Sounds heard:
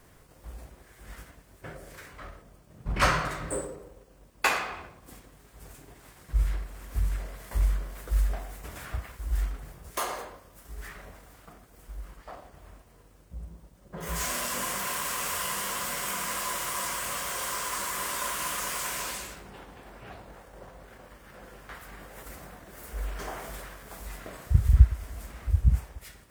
door open close, footsteps, light switch, running water